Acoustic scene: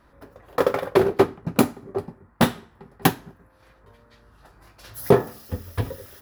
kitchen